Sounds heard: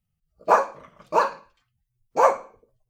bark, dog, domestic animals and pets, animal